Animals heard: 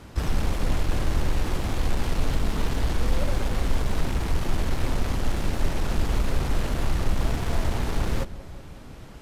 Golden-crowned Kinglet, Mourning Dove, Yellow-rumped Warbler